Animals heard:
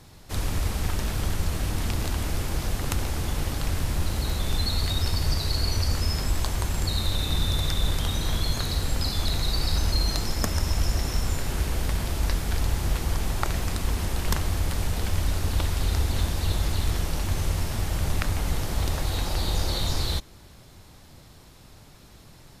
Ovenbird, Winter Wren